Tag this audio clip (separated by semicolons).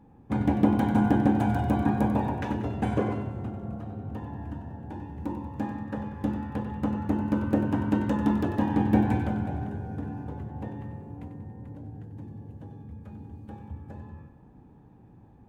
acoustic; effect; fx; horror; industrial; piano; sound; sound-effect; soundboard